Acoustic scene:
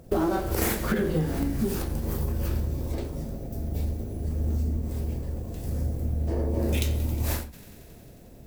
elevator